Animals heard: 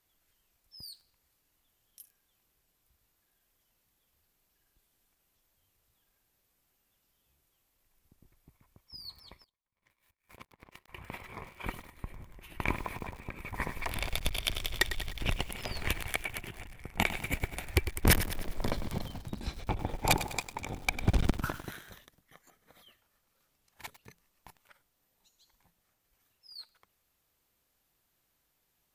Mocking Cliff-Chat